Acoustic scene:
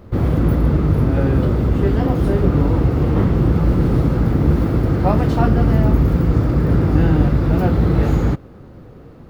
subway